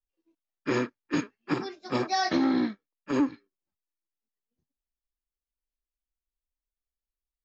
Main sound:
throat clearing